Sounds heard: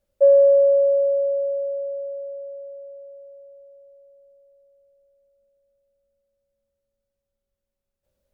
mallet percussion, percussion, musical instrument, music